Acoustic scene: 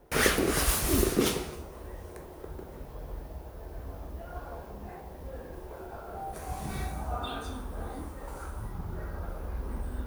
elevator